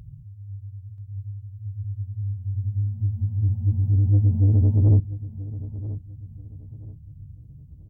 Big Drum (Reverse)
bass-drum, big-drum, drum, reverse